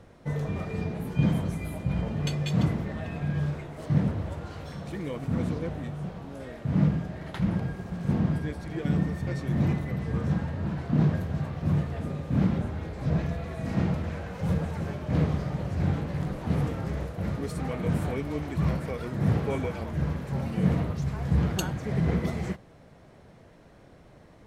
STE-015 minden market square b.o.m.b and bolle
stereo field recording at minden market square during the "250 years battle of minden" festival. a marching band passes over, voices of people in cafe set up the ambiance. two voices commenting the scenery. slightly disgusted, they propose chanting a rude berlin folk song. event recorded with zoom h2. no postproduction.